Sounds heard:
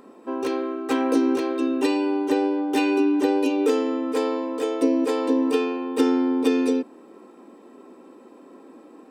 plucked string instrument, musical instrument, music